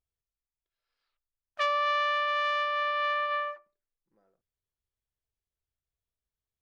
Part of the Good-sounds dataset of monophonic instrumental sounds.
instrument::trumpet
note::D
octave::5
midi note::62
good-sounds-id::2843
D5, good-sounds, multisample, neumann-U87, single-note, trumpet